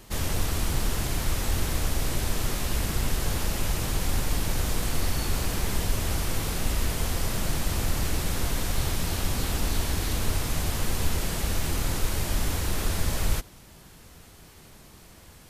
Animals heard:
Black-throated Green Warbler, Ovenbird